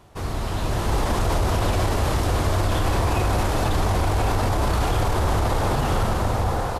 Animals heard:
Baltimore Oriole